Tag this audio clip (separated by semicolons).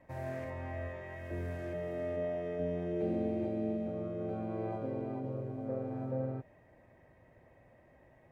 electronica; ambient